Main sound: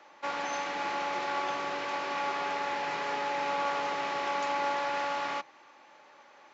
fan